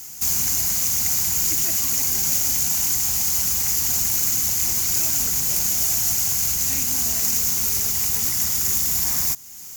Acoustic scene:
park